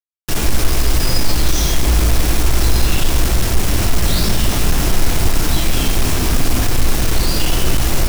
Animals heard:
Black-throated Green Warbler, Red-eyed Vireo